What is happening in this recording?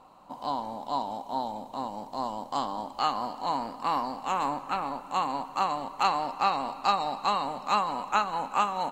OU long
female, ou, talk, vocal, voice